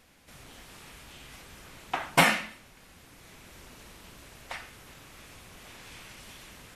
22.08.2010: about 20.30. the sound from the toilet in my flat. tenement on Gorna Wilda street in Poznan.
domestic-sound, field-recording, flat, pee, peeing, piss, poland, poznan, swoosh, tenement, water